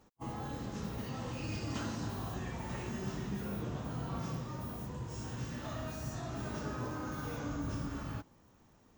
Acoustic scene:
cafe